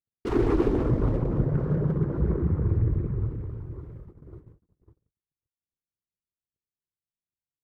synthetic thru orangator, sortof a mix of ocean waves and thunder, another ambient that I haven't found a use for yet.
rain, watery, sea, ambient, atmospheric, orangator, synthetic, thunder